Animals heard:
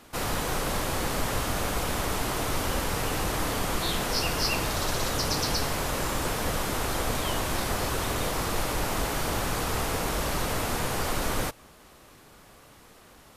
Fox Sparrow